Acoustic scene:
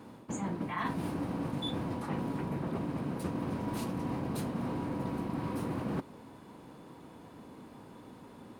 bus